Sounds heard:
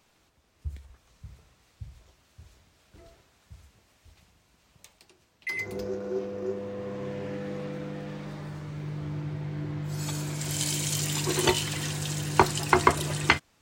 cutlery dishes, footsteps, microwave, running water